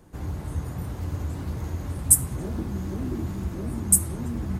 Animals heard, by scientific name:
Microcentrum rhombifolium